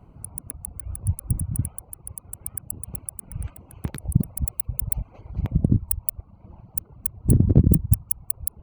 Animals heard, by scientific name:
Decticus albifrons